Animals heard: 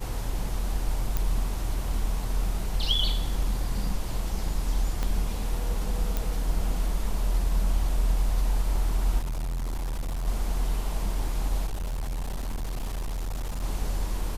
Blackburnian Warbler, Blue-headed Vireo, Ovenbird